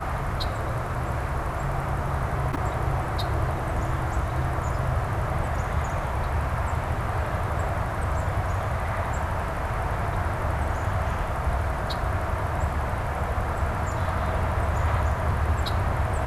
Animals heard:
Black-capped Chickadee, Red-winged Blackbird, Tufted Titmouse